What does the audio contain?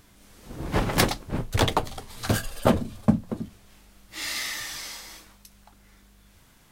Here you go, some free stuff to spice up your vids.
I accidentally hit my picture frame next to my bed with the blanket causing it to fall between the bed and the wall.
MIC: Samsung C01U pro.